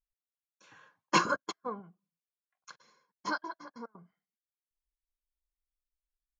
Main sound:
throat clearing